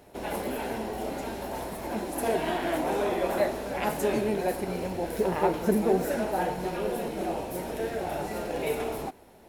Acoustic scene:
subway station